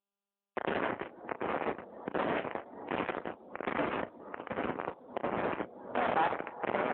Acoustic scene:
restaurant